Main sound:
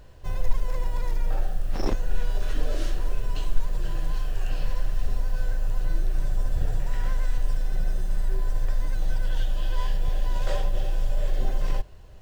mosquito